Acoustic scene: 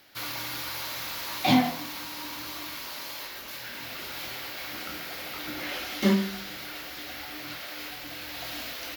restroom